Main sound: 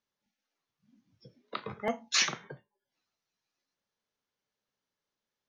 sneeze